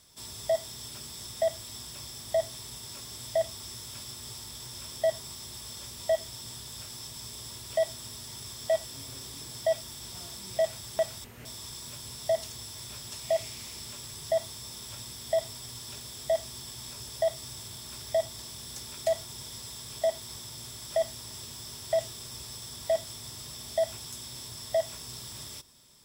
Pulse Monitor with Oxygen noise
hopsital, pulse, oxygen